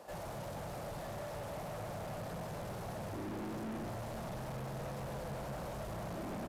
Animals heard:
Blue Jay